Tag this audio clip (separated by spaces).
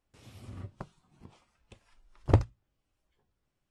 drop thump take floor set pull thud put-down book